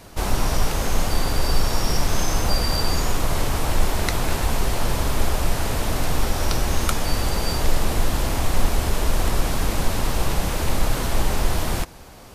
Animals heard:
Black-throated Green Warbler